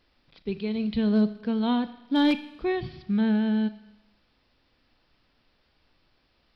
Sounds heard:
singing, human voice